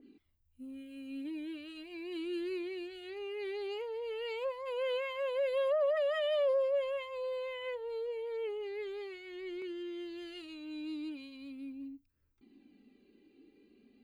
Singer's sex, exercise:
female, scales